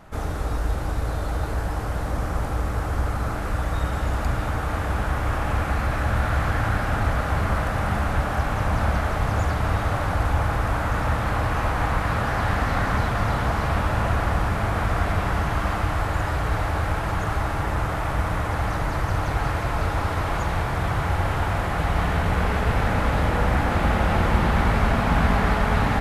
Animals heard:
Black-capped Chickadee